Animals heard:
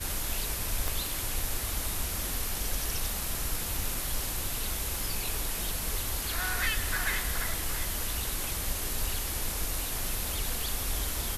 Erckel's Francolin, House Finch